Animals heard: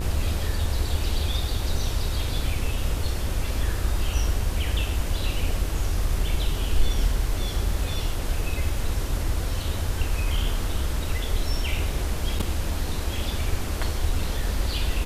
Blue Jay, Ovenbird, Red-eyed Vireo